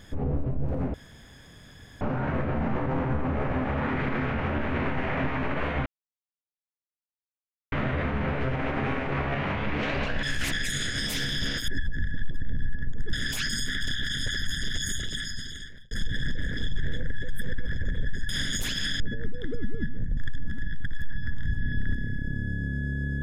Fx Glitch 1